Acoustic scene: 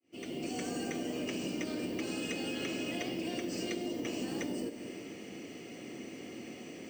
car